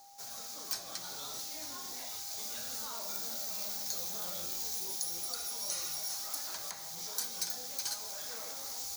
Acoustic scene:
restaurant